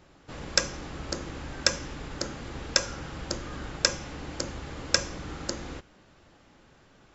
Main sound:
valve